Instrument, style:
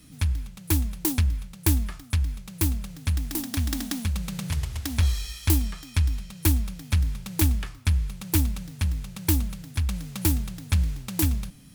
drum kit, rock